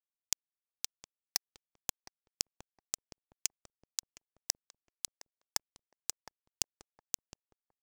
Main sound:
valve